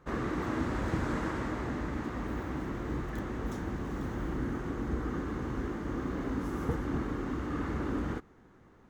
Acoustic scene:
subway